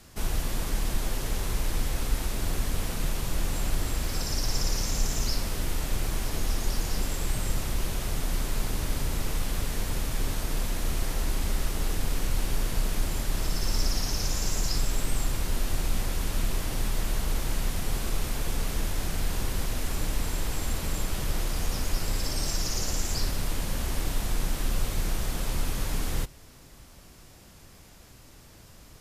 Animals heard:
Blackburnian Warbler, Golden-crowned Kinglet, Northern Parula